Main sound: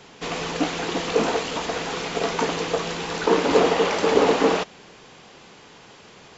pump